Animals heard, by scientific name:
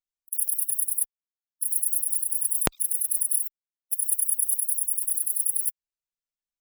Tettigonia viridissima